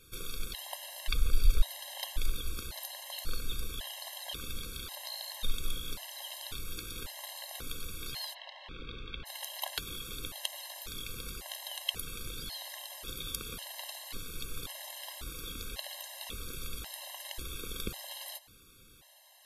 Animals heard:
Eurasian Skylark, Hawaii Amakihi